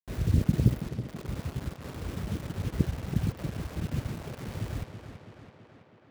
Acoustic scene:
park